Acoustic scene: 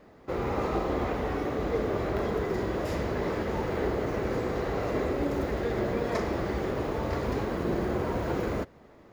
crowded indoor